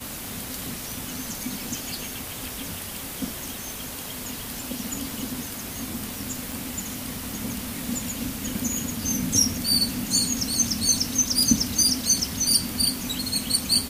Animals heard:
Mouse-colored Penduline-Tit, Rufous Chatterer